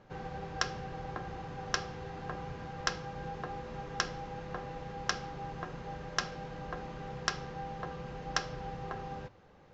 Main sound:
valve